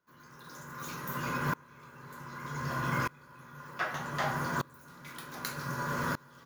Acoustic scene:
restroom